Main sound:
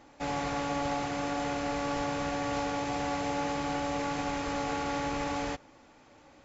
fan